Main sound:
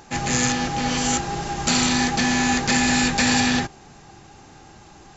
slide rail